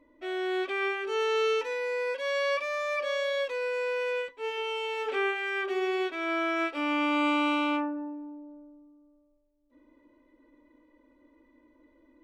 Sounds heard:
bowed string instrument, musical instrument, music